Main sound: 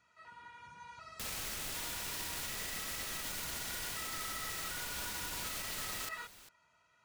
siren